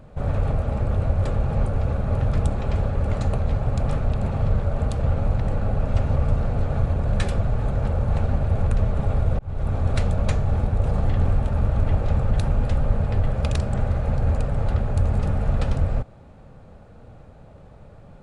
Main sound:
fire